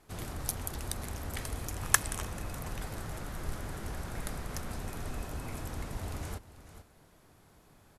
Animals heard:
Tufted Titmouse